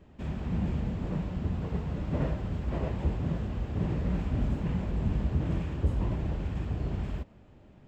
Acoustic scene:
subway